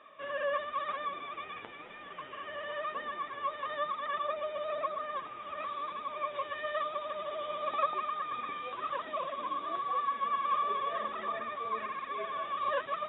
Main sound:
mosquito